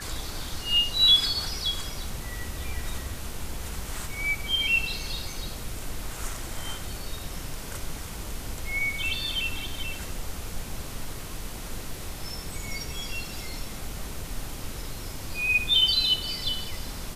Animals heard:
Hermit Thrush, Ovenbird